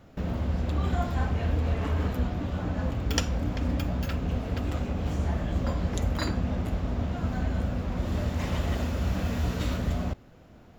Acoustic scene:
restaurant